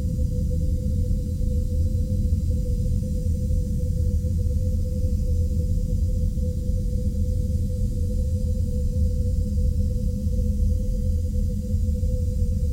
Bass - piano - final
It is a sample recorded with an electric bass, using M-AUDIO Maya 1010, in order to analyze its spectrum content
1010, baixo, bass, fraco, m-audio, maya, piano